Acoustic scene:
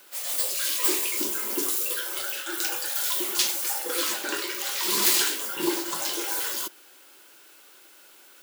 restroom